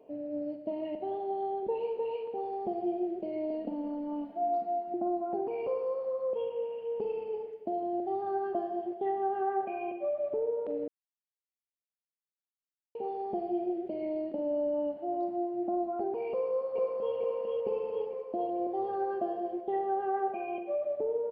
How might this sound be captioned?
Blip Female Vocal Chops
My 100th sound :). New vocal chops, sung by me and edited together. Rather low quality sounding, but that's on purpose. Slight reverb and EQ.
female, voice